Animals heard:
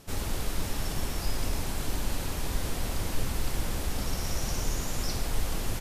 Black-throated Green Warbler, Northern Parula